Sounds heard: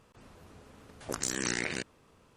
fart